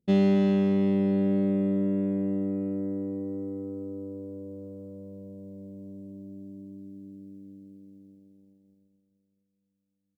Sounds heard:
keyboard (musical), musical instrument, music